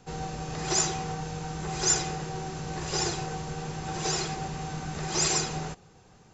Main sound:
slide rail